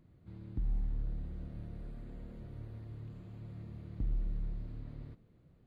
Dark Cinematic Intro 01
Dark Cinematic Intro.
Nothing else to add..
Ambient, Bass, Cello, Cinematic, Creepy, Dark, Film, Game, Indie, Intro, Movie